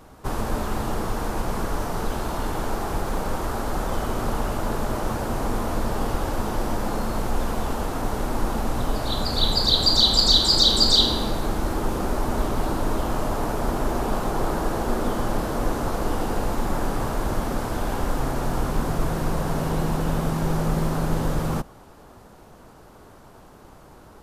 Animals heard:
Ovenbird